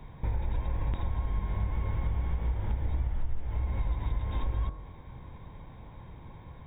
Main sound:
mosquito